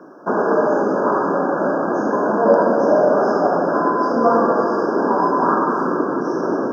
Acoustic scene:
subway station